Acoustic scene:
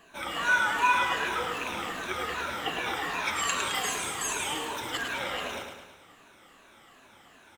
park